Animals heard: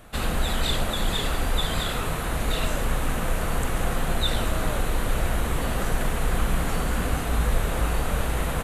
Boat-billed Flycatcher